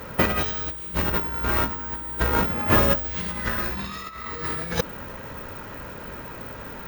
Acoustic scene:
restaurant